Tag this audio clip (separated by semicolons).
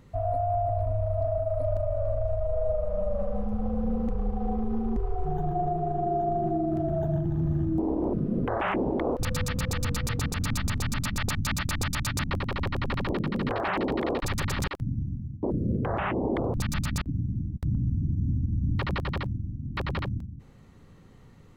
gun; tatatatatat; machine; hammering